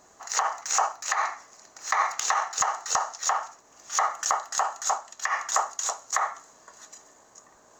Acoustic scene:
kitchen